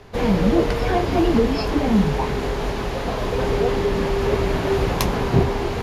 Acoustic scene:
bus